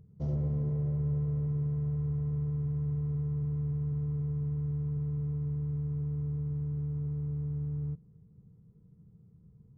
Drone 1 Low
Just a cool fade-out for a project I was working on. Stringish, with a lot of reverb. Pitch-shifted down an octave. A D note.
D, Drone, Fade, Fade-Out, Note, Out, Pad, Synth